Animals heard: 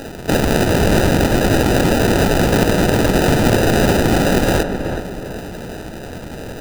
House Finch